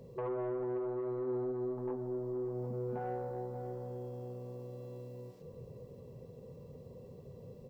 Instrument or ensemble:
dan tranh